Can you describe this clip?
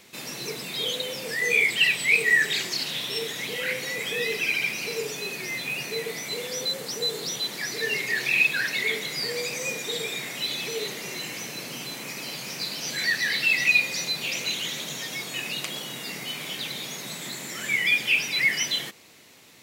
Dawn chorus in Gloucestershire, recorded May 2016. Open countryside, but near a hedge